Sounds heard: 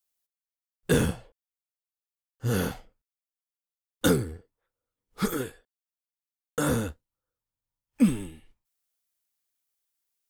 human voice